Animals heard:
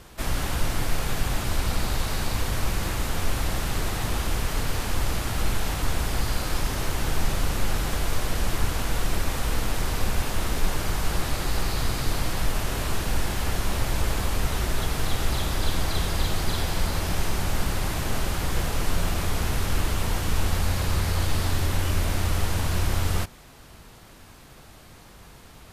Black-throated Blue Warbler, Ovenbird, Pine Warbler